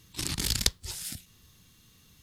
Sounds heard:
scissors, domestic sounds and home sounds